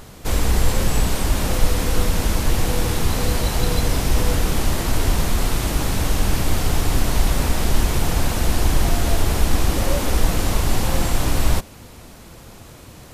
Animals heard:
Golden-crowned Kinglet, Yellow-rumped Warbler